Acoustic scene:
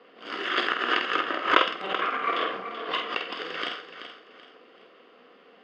restroom